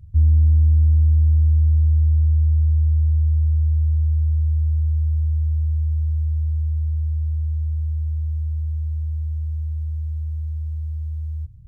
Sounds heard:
piano, keyboard (musical), musical instrument, music